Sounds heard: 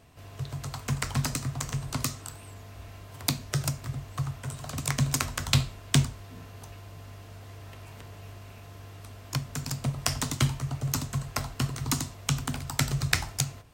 keyboard typing